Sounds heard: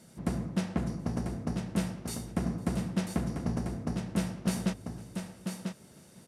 drum, drum kit, percussion, musical instrument, music